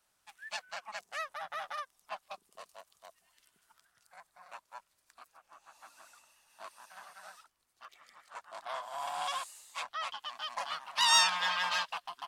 Graznido de Ocas, pastor en la pradera de El Egido.
Geese honking, gooseherd in the meadow of El egido
Grabado/recorded 30/10/14
ZOOM H2 + SENNHEISER MKE 400